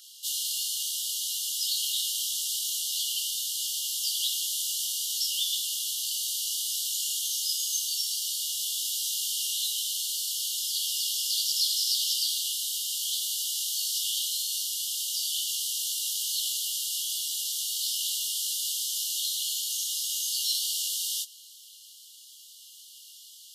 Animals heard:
Brown Creeper, Ovenbird, Red-eyed Vireo